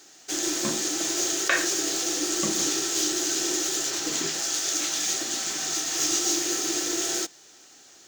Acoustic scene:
restroom